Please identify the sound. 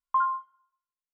GASP UI Confirm
Sound FX for signaling a correct selection or confirmation.
Confirm, FX, Interact, UI